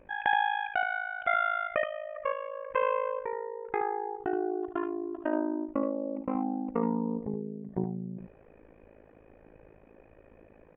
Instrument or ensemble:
electric guitar